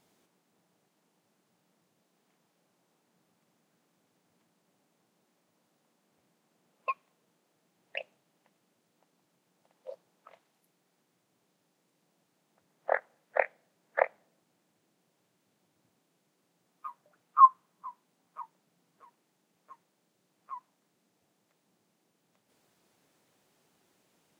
Toads Sh
A stereo field-recording of toads (Bufo bufo) in a pond during the mating season.Also present is a quiet frog and a distant sheep . Sony PCM-M10